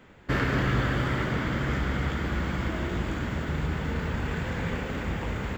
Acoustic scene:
street